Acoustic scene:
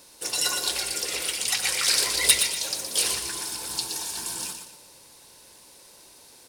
kitchen